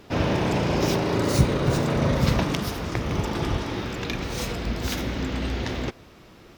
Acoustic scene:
street